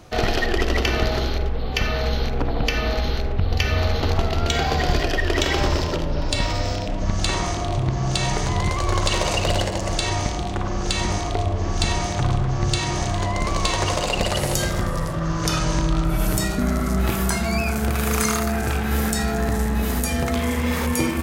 the apples are insane
radio, star, sounds, wave, SUN, future, space